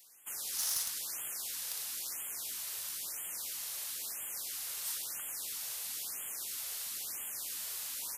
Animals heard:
Yellow-bellied Sapsucker